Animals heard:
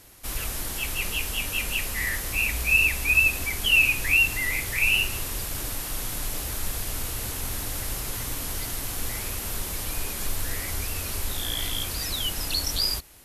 Eurasian Skylark, Red-billed Leiothrix